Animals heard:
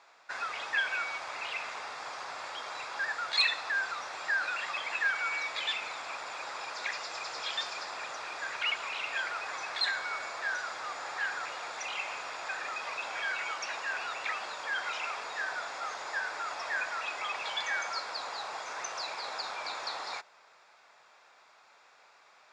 Red-and-yellow Barbet